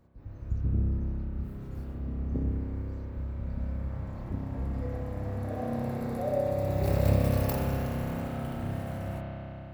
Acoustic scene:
residential area